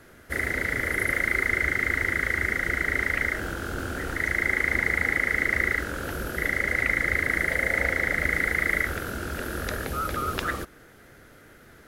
Nightjar LesConches 2001 2
European nightjar, one of the most secretly living and rarely seen european birds. Recorded 2001 in a coastal mixed forest near La Tranche-sur-mèr in Vendée, France. Vivanco EM35, Sony Cassette Recorder WM-D3. Unfortunately of poor quality, has to be filtered.
bird, birdsong, forest, night, field-recording, nature